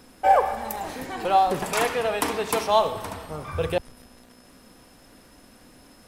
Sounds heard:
shout, human voice